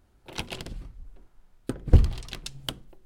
Open and close a door